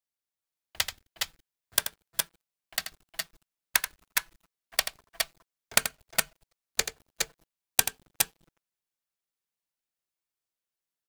Variations of a wall socket switch being turned on and off.